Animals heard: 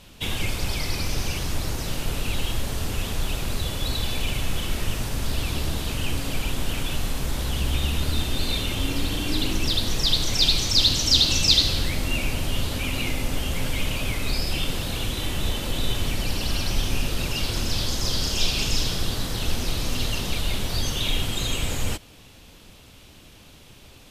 Black-and-white Warbler, Black-throated Blue Warbler, Chestnut-sided Warbler, Ovenbird, Red-eyed Vireo, Rose-breasted Grosbeak, Veery